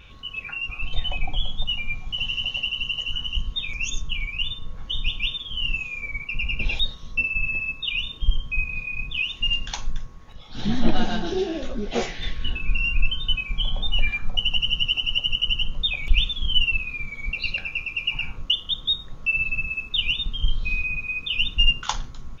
Sound from a little music box with a mechanical bird in a public exhibition.